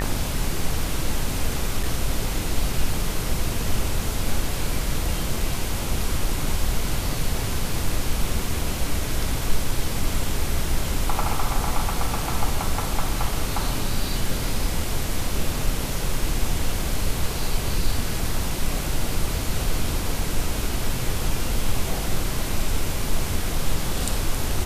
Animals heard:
Black-throated Blue Warbler, Yellow-bellied Sapsucker